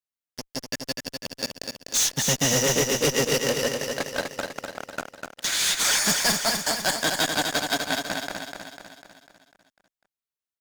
Evil Laugh 4
cackle, demented, evil, halloween, laugh, maniacal